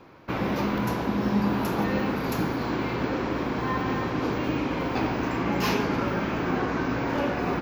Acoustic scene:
cafe